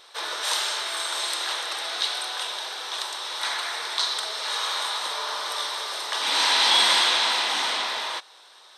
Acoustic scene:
subway station